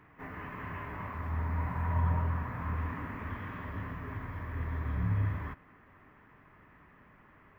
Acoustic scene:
street